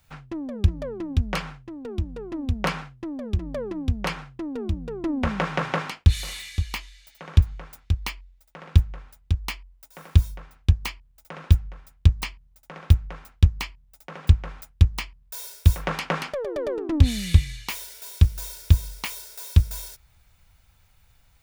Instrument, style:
drum kit, rock